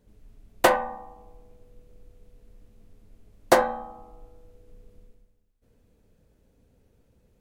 Metal sound 8 (cabinet)
A metal cabinet being flicked with a finger. Ouch.
foley, flicking, soundfx, sound, metalfx, Metal, metal-sound